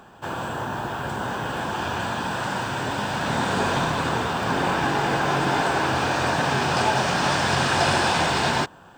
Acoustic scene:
residential area